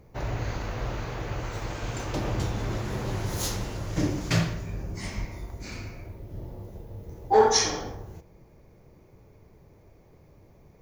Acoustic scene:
elevator